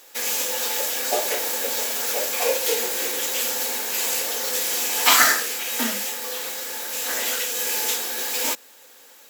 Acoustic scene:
restroom